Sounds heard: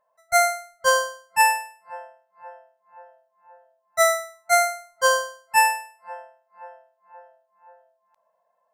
ringtone, telephone, alarm